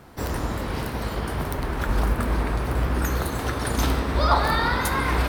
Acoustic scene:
park